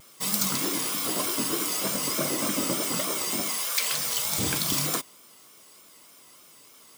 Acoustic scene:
restroom